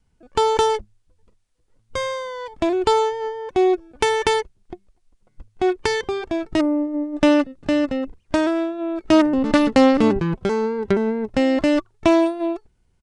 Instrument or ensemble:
acoustic guitar